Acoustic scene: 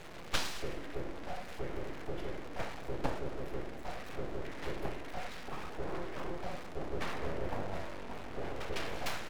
cafe